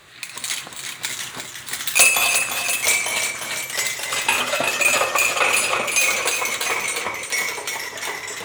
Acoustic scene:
kitchen